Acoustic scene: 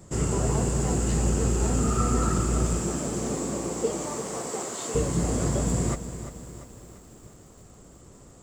subway